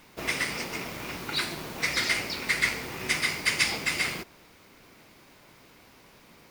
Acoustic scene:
park